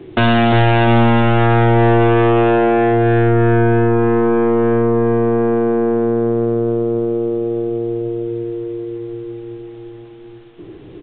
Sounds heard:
keyboard (musical), musical instrument, music